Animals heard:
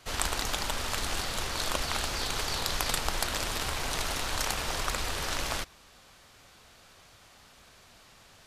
Ovenbird